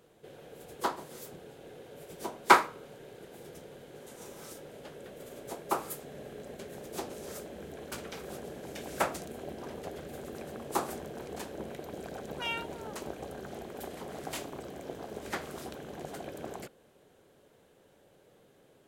Kitchen Ambiance Sound
Ambiance of boiling water, chopping, washing of cutting board, and meows.